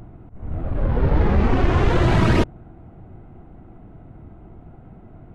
This is a highly flanged passing wash sound to use in jingles